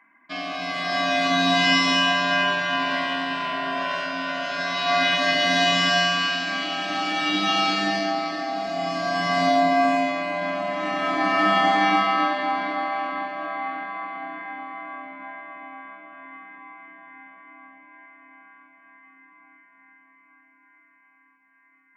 Sinister ambient sound with a lot of reverb and some dramatic background melody.
Gothic, dramatic